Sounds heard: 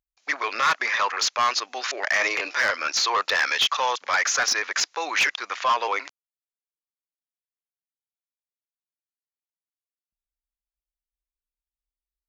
male speech and man speaking, speech, human voice